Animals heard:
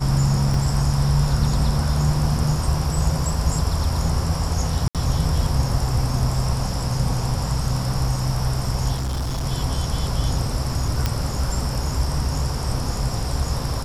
Black-capped Chickadee